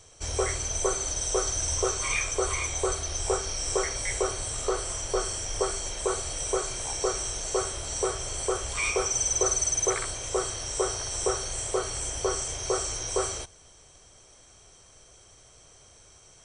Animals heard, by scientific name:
Boana albomarginata, Boana faber, Dendropsophus elegans, Phyllomedusa distincta